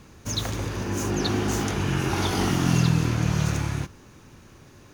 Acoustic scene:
residential area